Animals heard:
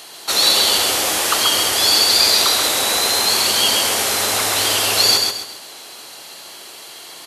American Goldfinch